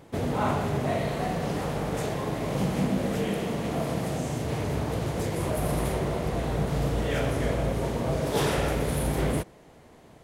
recorded on the atonal festival in berlin kraftwerk. nice athmospheric soundscape